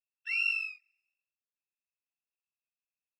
Moon Fauna - 140
Some synthetic animal vocalizations for you. Hop on your pitch bend wheel and make them even stranger. Distort them and freak out your neighbors.
animal, fauna, sci-fi, vocalization